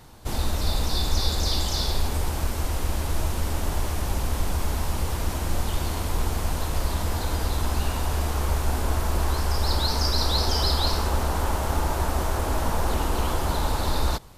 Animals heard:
Common Yellowthroat, Ovenbird, Red-eyed Vireo